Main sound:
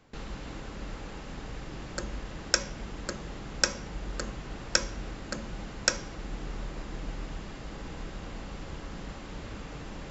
valve